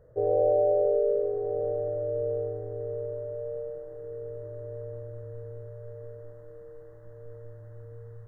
This version is 90% slower than the original. Edited in Audacity 1.3.5 beta
ding, bing